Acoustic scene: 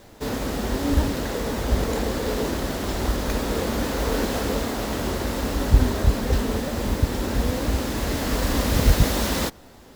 park